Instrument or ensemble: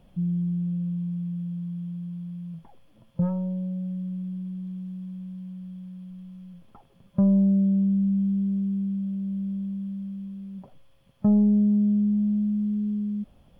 electric guitar